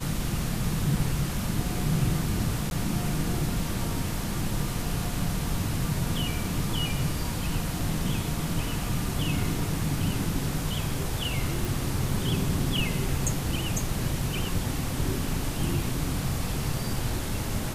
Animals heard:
American Robin